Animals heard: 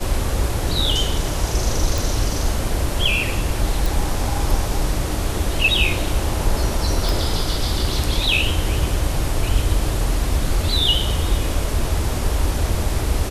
Northern Waterthrush, Yellow-throated Vireo